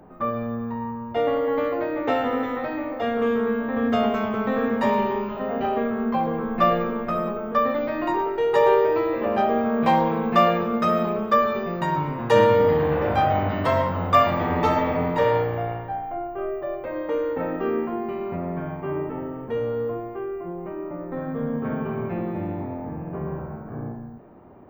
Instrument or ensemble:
solo piano